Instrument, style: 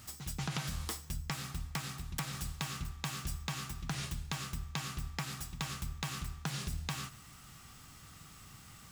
drum kit, punk